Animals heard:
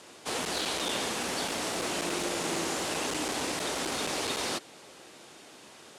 Blue-headed Vireo, Ovenbird